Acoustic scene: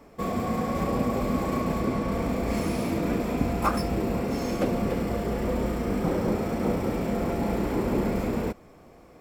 subway